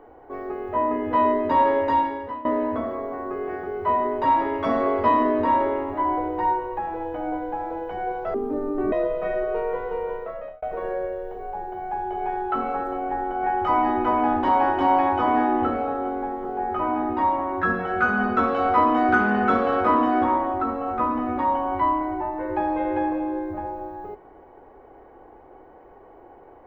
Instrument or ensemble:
solo piano